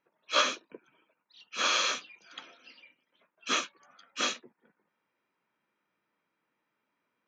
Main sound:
sniff